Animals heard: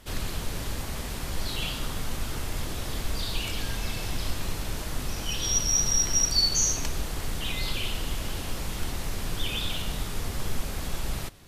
Black-throated Green Warbler, Red-eyed Vireo, Wood Thrush